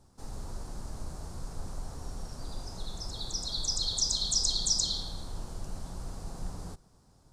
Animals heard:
Black-throated Green Warbler, Ovenbird